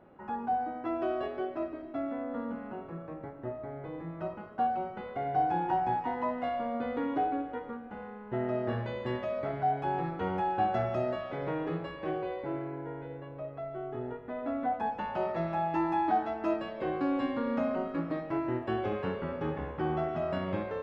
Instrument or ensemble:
solo piano